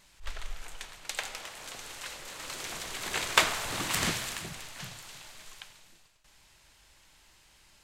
timber tree falling 2
sound of tree falling
falling, timber, tree